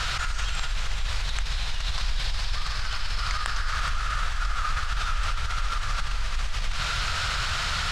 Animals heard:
American Crow, Blackburnian Warbler, Ovenbird, Pine Warbler, Red-eyed Vireo